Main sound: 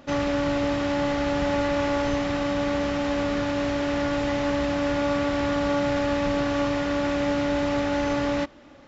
fan